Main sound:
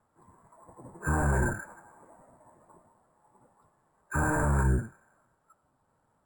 sigh